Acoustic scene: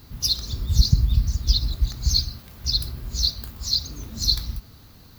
park